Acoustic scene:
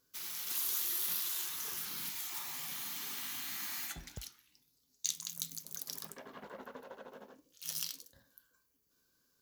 restroom